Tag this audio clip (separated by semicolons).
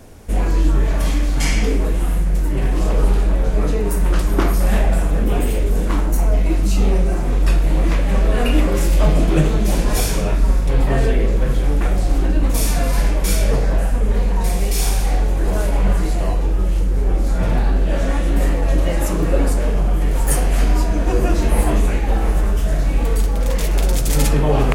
busy; crowded